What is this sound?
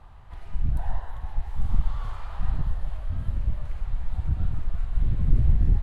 Chanting sorority
This is field recording I took spontaneously as I walked by a large-scale sorority ritual. Some wind noise.
clapping, singing, Chanting, sorority, crowd